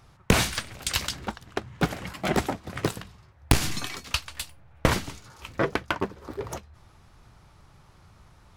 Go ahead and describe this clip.
window small smash with axe metal grill glass shards debris
axe, debris, glass, grill, metal, shards, small, smash, window